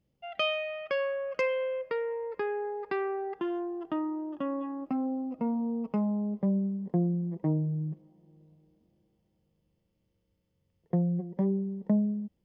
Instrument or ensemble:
electric guitar